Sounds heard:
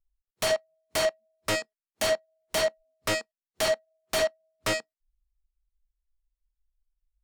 keyboard (musical), musical instrument, music